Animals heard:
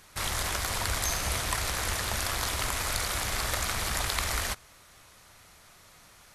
Hairy Woodpecker